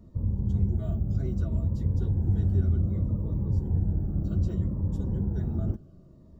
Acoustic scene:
car